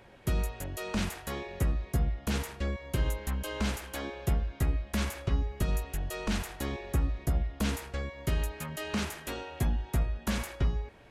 Autumn Loop
I nice little loop created to work as a Ringtone for my cellphone.I used the Clap and some bits of the Rap Loop (Just cut a sound out).